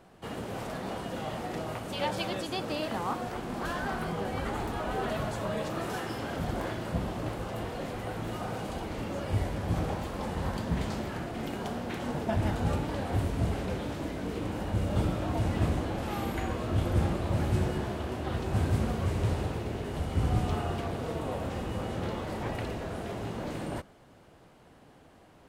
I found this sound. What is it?
In the Ikebukuro Subway station in Tokyo, below ground. You can hear people walking, talking, and the trains pass below and overhead.
Recording made on 23 July 2009 with a Zoom H4 recorder. Light processing done in Peak LE.